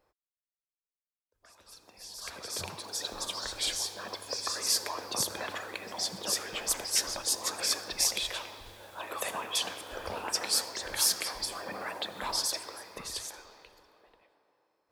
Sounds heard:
whispering, human voice